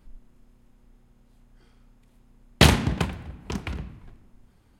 Single Thrown chair falls and hits the ground.